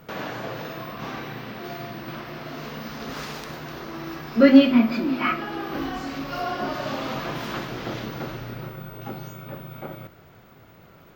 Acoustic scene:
elevator